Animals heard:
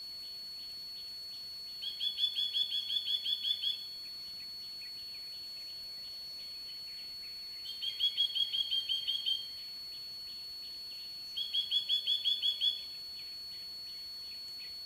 Black-collared Apalis